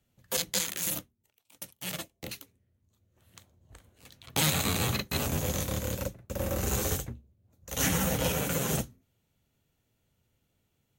Taking the tape off of the keys of a piano.
sticky, duct, rip, strip, ripping, tear, tearing, tape, adhesive